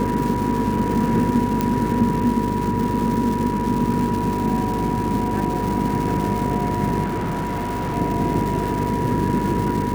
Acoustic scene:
subway